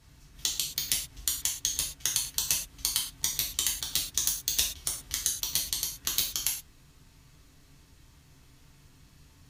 lahlou linda 2016 2017 pen
This sond is a record of "tik" of the pen.